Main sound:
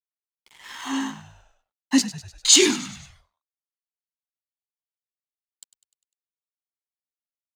sneeze